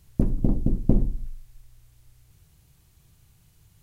Four somewhat soft knocks on a small wooden door. Something to note, the door rattles a lot, thus making it sound as if I am knocking quite loudly on it.